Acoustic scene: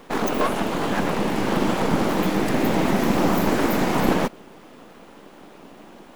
street